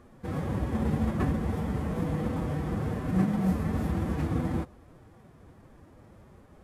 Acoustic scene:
cafe